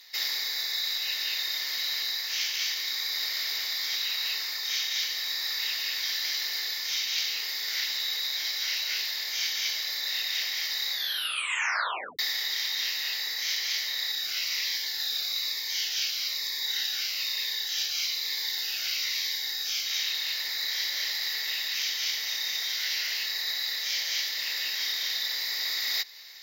Nighttime ambiance recorded at 2 a.m. in my backyard.